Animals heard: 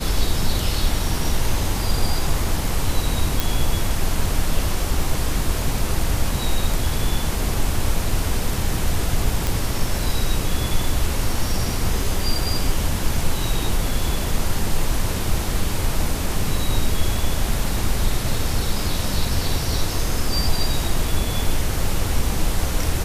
Black-capped Chickadee, Black-throated Green Warbler, Ovenbird